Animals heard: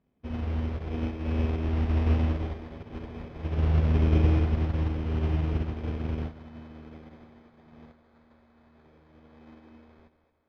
Great Crested Flycatcher